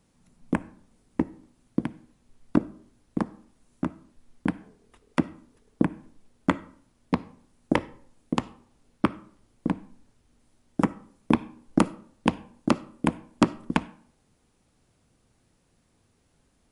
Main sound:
footsteps